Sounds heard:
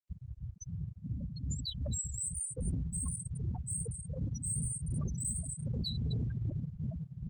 water, bird, wild animals, animal